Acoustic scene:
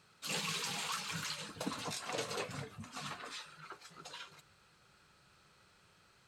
kitchen